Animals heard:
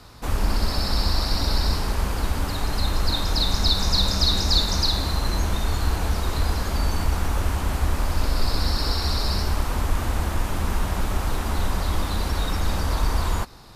Ovenbird, Pine Warbler, Winter Wren